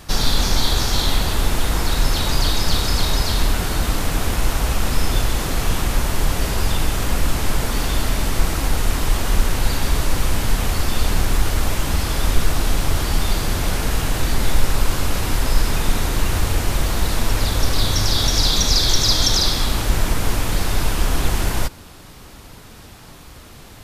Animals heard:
Ovenbird, Red-eyed Vireo